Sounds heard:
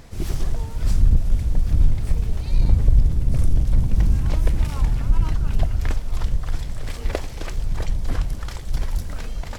livestock and farm animals and working animals, animal